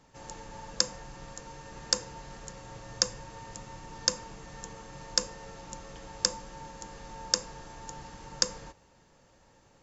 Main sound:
valve